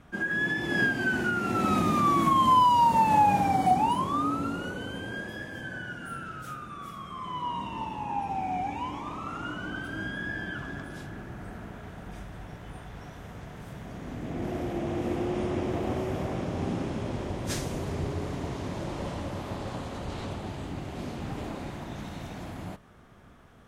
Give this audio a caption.
Fire Truck Passing
This is another stereo recording of an emergency vehicle passing. This time it's a fire truck. Enjoy and download.